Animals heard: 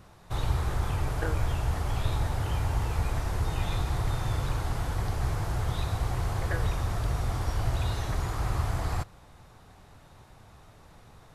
Blue Jay, Eastern Towhee